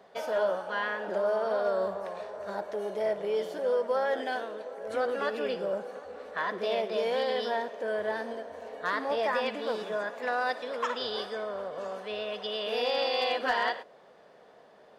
Women song echo
Sound of a Tea garden workers signing at leisure.
ambient, Tea, Garden, Field-recording, Sylhet, Makbul, Bangladesh